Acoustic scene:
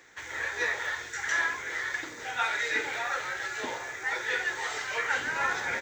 crowded indoor